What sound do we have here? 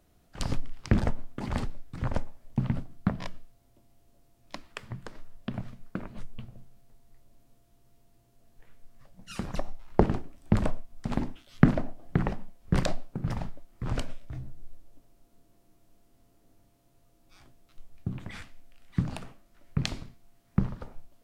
foosteps sneakers
Walking around my apartment in a pair of New Balance trail running shoes with a rubber sole. There are a couple different stops and speeds. Recorded with Rode NTG-2 mic into Zoom H4 and edited with Spark XL.
feet, floor, foley, hardwood, shoes, steps, walk